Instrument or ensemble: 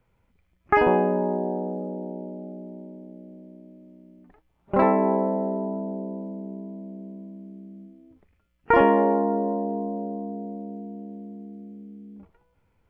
electric guitar